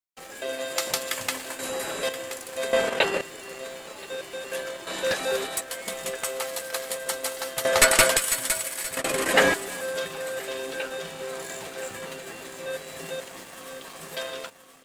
Casino slots sound effects
My latest sound effect of casino related sounds. This shows the real sounds of a Las Vegas casino, in the slot machine section.
Sounds effect created for Slotsify
slots, sounds